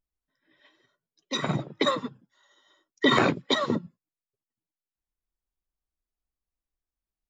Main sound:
cough